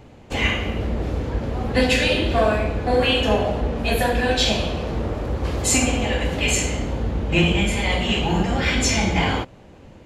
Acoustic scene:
subway station